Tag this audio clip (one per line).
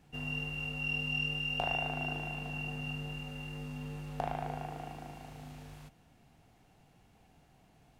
Ambiance
Free
Horror
Ambient
Cinematic
suspenseful
Ambience
Movie
Atmosphere
Dark
Drone
Film
Spooky